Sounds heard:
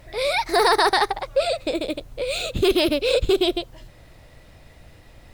laughter, human voice